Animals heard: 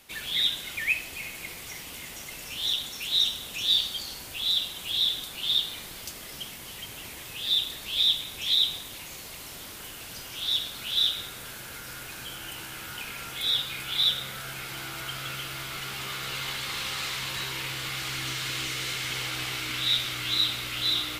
Black-collared Apalis